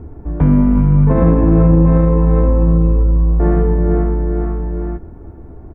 jazzy_drum&base.;
Syths:Ableton live,silenth1,Reason.